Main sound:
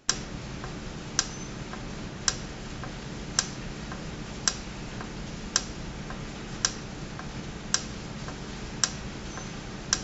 valve